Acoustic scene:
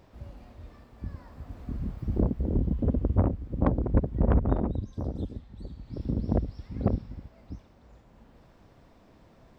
residential area